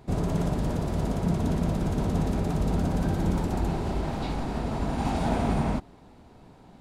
interior train metro subway underground between two stations overground another train passes
above-ground, field-recording, interior, light-rail, metro, overground, subway, train, travel, travelling, underground